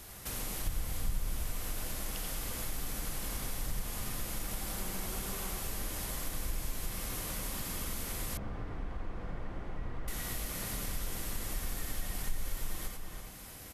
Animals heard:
Erckel's Francolin